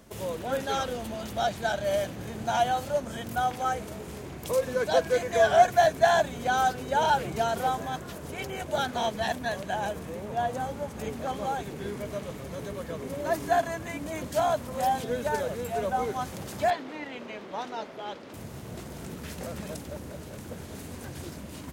South African University Ambience EXT [University of Johannesburg]